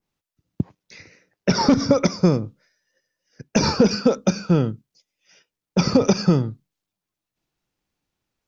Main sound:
cough